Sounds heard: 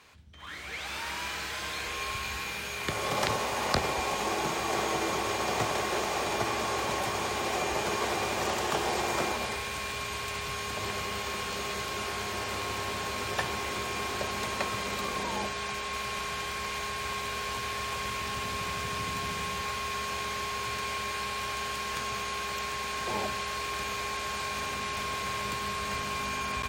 coffee machine, keyboard typing, vacuum cleaner